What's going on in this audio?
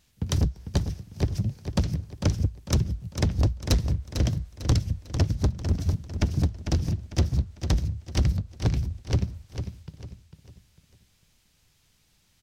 pasos plástico
dar pasos en un plastico con pies descalzos